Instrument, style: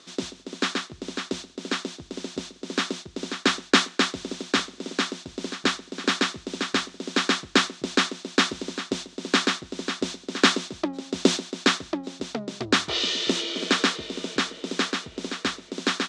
drum kit, latin